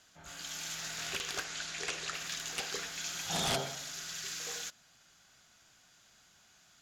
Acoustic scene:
restroom